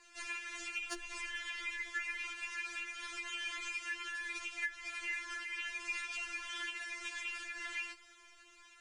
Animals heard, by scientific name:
Boana bischoffi, Scinax perereca, Sphaenorhynchus surdus